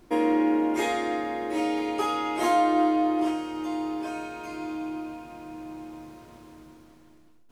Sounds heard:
harp, musical instrument, music